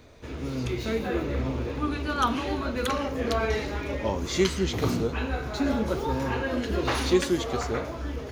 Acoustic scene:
restaurant